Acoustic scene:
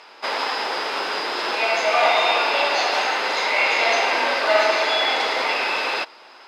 subway station